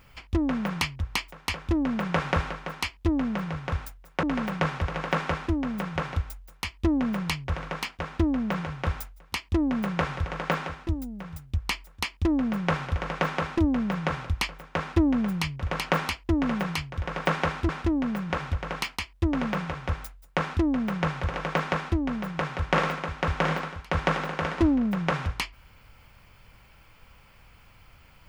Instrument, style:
drum kit, latin